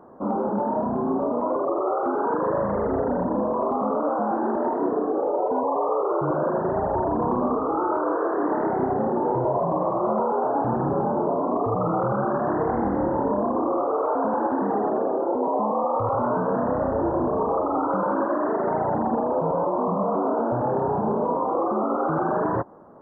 It's a sound That I created with a patch I made in pure-data (My first patch btw). Completely random frequencies in completely random space imaging. Merge with au "FM" sound where the index modulation change randomly, the carrier tone and the modular tone also change randomly. I applied a random delay.... So Random Random!